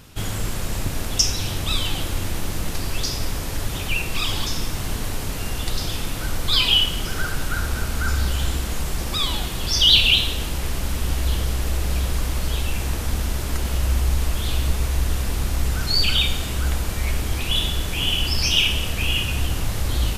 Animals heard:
American Crow, Blackburnian Warbler, Great Crested Flycatcher, Red-eyed Vireo, Yellow-bellied Sapsucker